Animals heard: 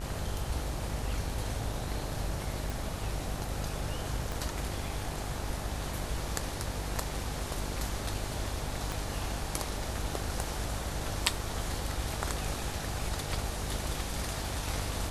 unidentified bird